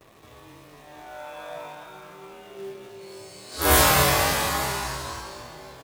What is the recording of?
Extremely slowed down stomping with a lot of digital sounding howling while the volume increases in waves. Resembles warped chimes. Recorded on mac Apple built in computer microphone. Sound was further manipulated in Reaper sound editor.